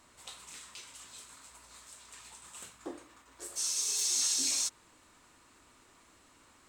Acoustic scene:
restroom